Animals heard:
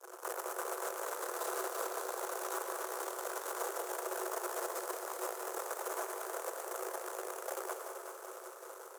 Dark-eyed Junco, Ovenbird